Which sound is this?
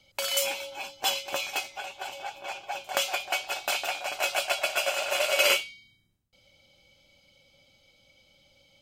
Small metal lid spins around on floor. Every crash of junk needs this at the end. Recorded with ECM-99 to Extigy sound card. Needed some elements for a guy crashing into some junk. Accidentally had phonograph potted up on mixer - 60 cycle hum and hiss may be present. Used noise reduction to reduce some of this.